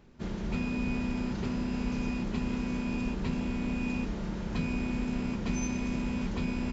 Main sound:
slide rail